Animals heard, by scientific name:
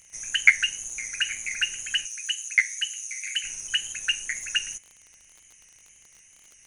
Leptodactylus podicipinus, Pithecopus azureus